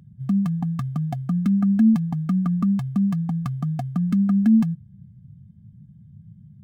Muster Loop
120bpm. Created with Reason 7
toms, drumloop, percussive, drums, roto-toms